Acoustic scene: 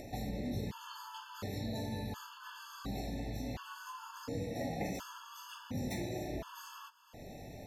crowded indoor